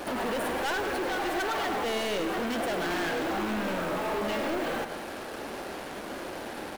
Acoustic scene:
crowded indoor